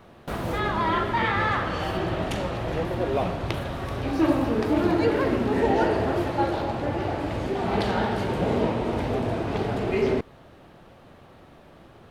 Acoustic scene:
crowded indoor